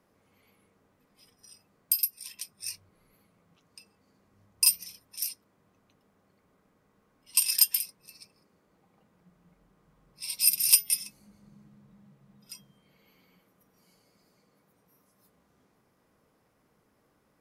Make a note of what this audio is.
metal wrenches general handling foley
Two metal spanners / wrenches being handled in various ways. Close mic with Tascam DR100. Cleaned up a bit (light compression).
foley, handling, metal, wrench